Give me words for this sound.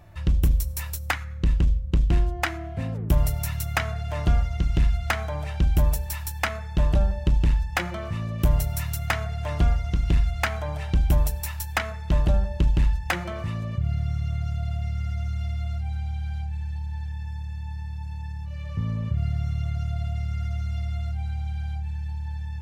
Hip Hop BACKGROUND
Made sound with Magix Music Maker. This is a very laid back sound. It may be too long.